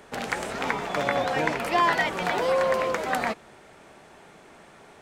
applause cheer ext medium crowd enthusiastic whistling for outdoor show nice if take out close claps
applause, cheer, crowd, enthusiastic, ext, medium, outdoor, show, whistling